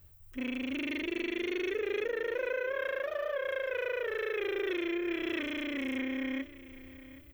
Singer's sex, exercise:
female, scales